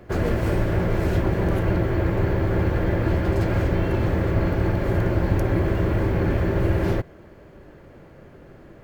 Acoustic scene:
bus